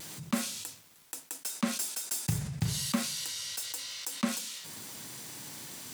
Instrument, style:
drum kit, hiphop